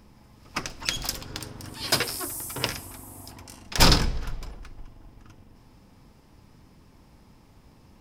Sound of a screen door opening and closing.
door-closing, field-recording, outdoor, screen-door, summer